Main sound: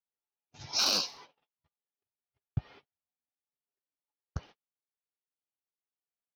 sniff